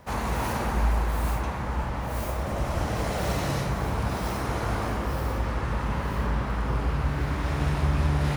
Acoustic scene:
street